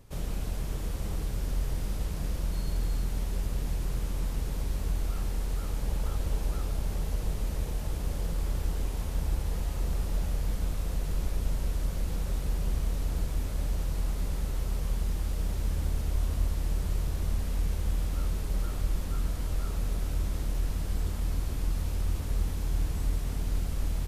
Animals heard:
American Crow, Black-throated Green Warbler